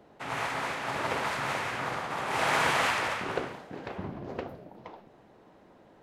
NYE Boom Firecrackers
explosion, firecrackers, fireworks, new, new-years-eve